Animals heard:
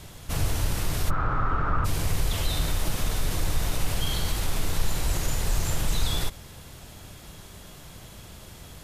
Blackburnian Warbler, Red-eyed Vireo